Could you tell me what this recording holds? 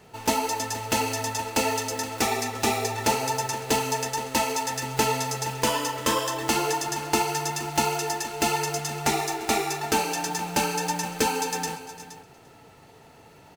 140 BGM Loop, 32 bars signifying conflict
Can be used for battle scenes, news sound tracks
Made in Ableton Live 9, all sounds synthesized using Sylenth1
electronic, loop, music, soundtrack